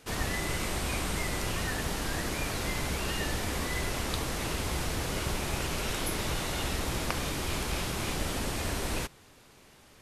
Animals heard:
Yellow-backed Oriole